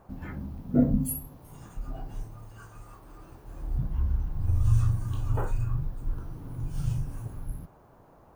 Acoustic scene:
elevator